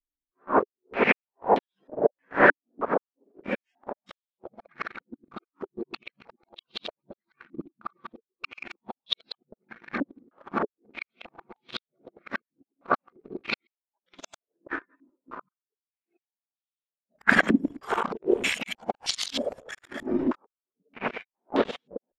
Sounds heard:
footsteps, keyboard typing, keychain